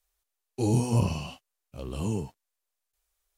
Surprised Man Noise
You finally found this man's long lost cat.